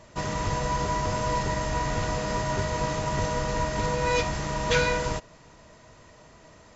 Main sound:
slide rail